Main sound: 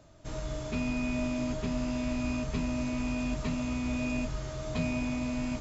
slide rail